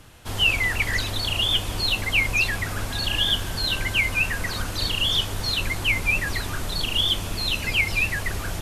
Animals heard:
Spotted Morning-Thrush